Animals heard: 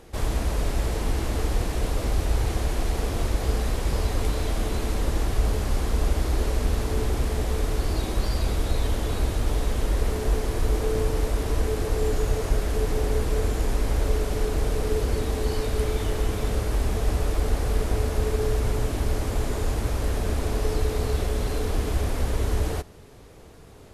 Veery